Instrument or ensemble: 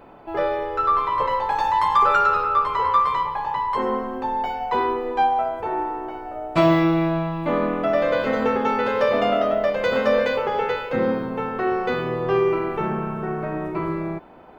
solo piano